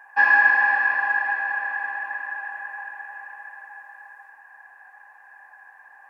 A mysterious sound effect that indicates something scary happened